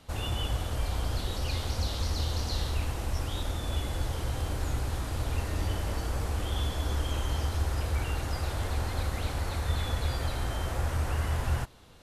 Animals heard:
Black-capped Chickadee, Ovenbird